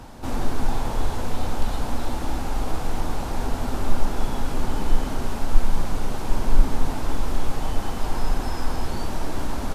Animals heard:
Black-capped Chickadee, Black-throated Green Warbler, Ovenbird